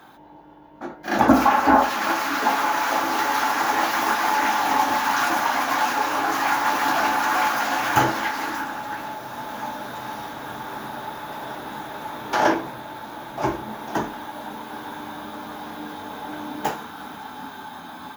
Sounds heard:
door open close, light switch, toilet flushing